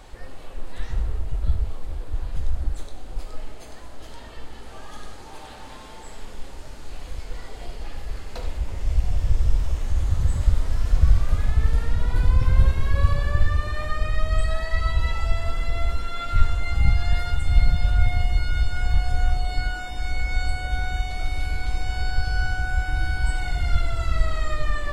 Aula Vaga - Empty Class
Na frente do Colégio Estadual de Cachoeira, alguns alunos. De um lado da rua, pouco trânsito. Do outro lado da rua, uma construção. Áudio gravado debaixo de uma grande árvore. O sol estava muito forte.
Gravado por Cláudia Ferrari
Equipamento: Tascam DR40.
Data: 20/março/2015.
Horário: 9h50.
Some students in front of Colégio Estadual de Cachoeira. Little traffic. Across the street, men at work. Audio recorded under a large tree. The sun was very strong.
Recorded by Claudia Ferrari
Equipment: Tascam DR40.
Date: March/20/ 2015.
Time: 9:50 a.m.
birds, sirene, passaros, carros, voices